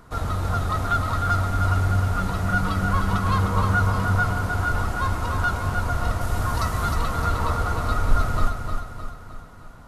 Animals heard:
Canada Goose